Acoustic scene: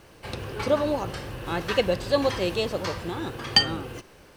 restaurant